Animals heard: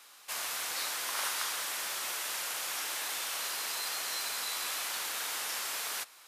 Yellow-rumped Warbler